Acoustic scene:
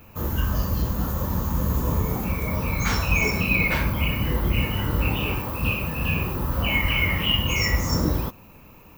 park